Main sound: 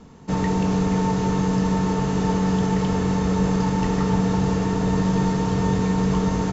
pump